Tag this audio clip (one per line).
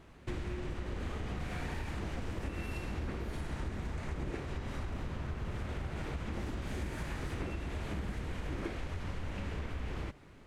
locomotive
train
metallic
metal
cityscape
field-recording